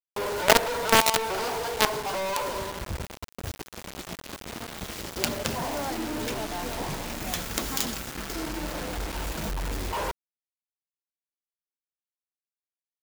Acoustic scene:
subway station